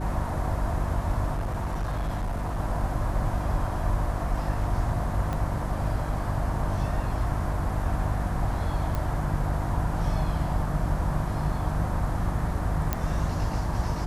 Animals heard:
Gray Catbird